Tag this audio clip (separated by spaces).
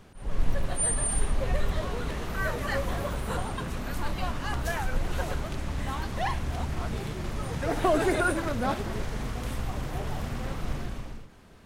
field-recording korea laugh seoul